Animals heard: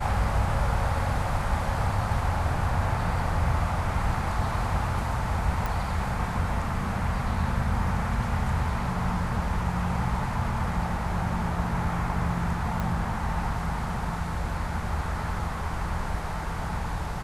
American Goldfinch